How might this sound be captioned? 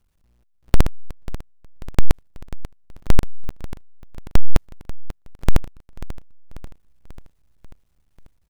THIS IS NOT A PERFECT LOOP!it was sampled by me inserting a jack over and over into a Casio SK-5. I did the beats by ear, while listening to a metronome set to 100 BPM. it is extremely close though. you don't have to site me if you use this sample in your work, I don't care.